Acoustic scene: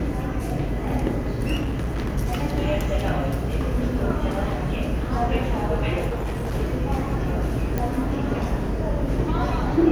subway station